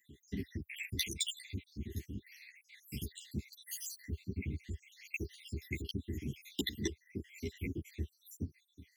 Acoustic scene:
street